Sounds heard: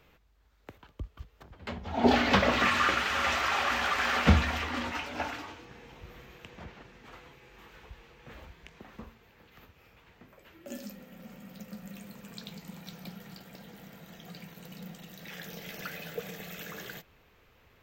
footsteps, running water, toilet flushing